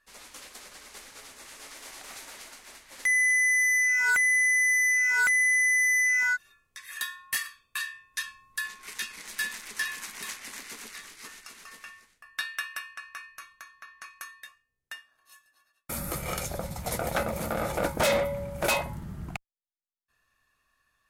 SonicPostcard MB JasonAmadu
Here's the SonicPostcard from Jason & Amadu , all sounds recorded and composition made by Jason & Amadu from Mobi school Ghent Belgium
belgium, city, ghent, mobi, rings, sonicpostcards